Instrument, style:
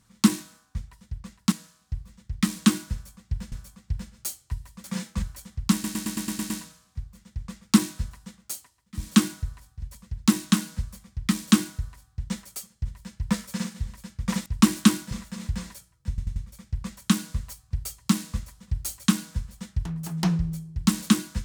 drum kit, latin